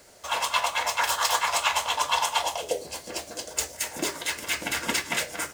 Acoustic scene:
restroom